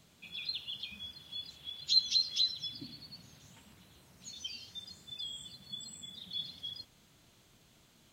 Farmyard Ambience Revisited
This one has added animals. Rode NT4 > FEL battery pre amp > Zoom H2 line in.
birds, bucket, calf, cockerel, countryside, cow, dog, farm, rooster, rural, sheep, sheepdog, stereo, tractor, voices, xy